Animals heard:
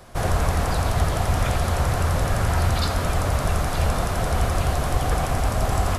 Red-winged Blackbird